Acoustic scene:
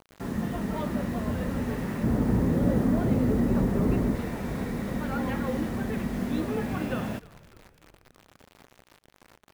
subway station